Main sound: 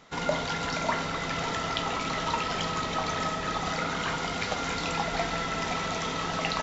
pump